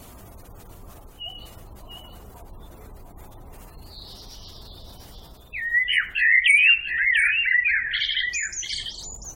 -64 OLOMUC BIRDS nicely separated one with quiet background
Recording of a birdsong in Olomuc, Czech Republic.
bird, birdsong, field-recording, nature, spring